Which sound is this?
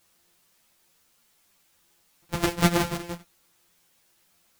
small indian jingle bells
Recording of small Indian, possibly Buddhist related double jingle bells. Various sounds from rhythmical to single hits.
Originally recorded to be used as a door jingle in a movie scene.
beat, bells, buddhist, hit, indian, jingle, rhythm, small